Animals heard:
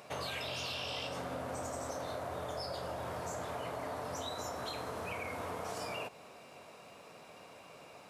Gray Catbird, Red-winged Blackbird